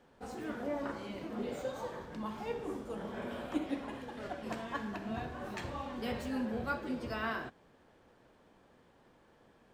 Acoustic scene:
restaurant